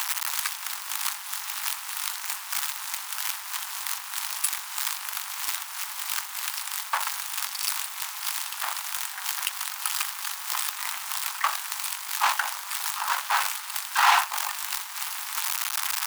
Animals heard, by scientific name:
Ephippigerida areolaria